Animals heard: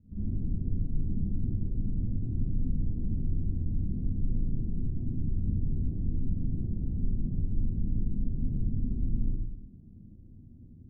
Cedar Waxwing